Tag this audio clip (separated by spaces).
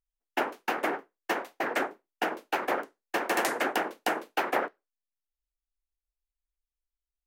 Bitcrush Bitcrushed Clap Distort Distorted Distortion Drum Drum-Bus Drum-Loop Drums Hat Hi High Loop mud Noise Rough Snare Split Stereo Thick Tom Vocode Vocoded Vocoder Washboard Wet Wide